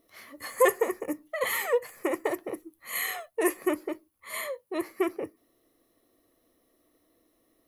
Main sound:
laughter